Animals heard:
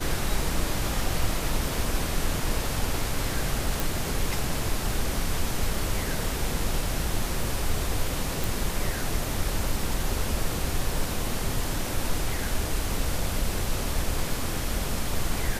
Hermit Thrush